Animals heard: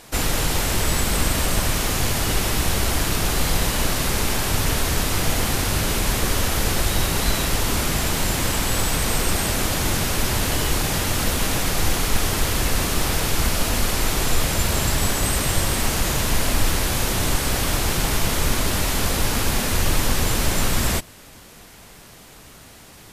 Golden-crowned Kinglet, Mountain Chickadee